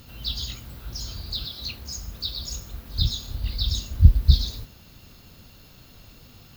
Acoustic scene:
park